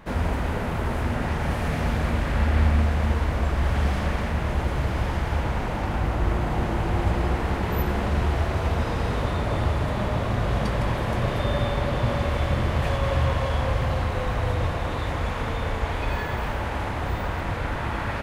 BS street traffic Warsaw Poland 2014-10-24
Ambience sounds of a street.
Recorded with Zoom H4n + Rode mic.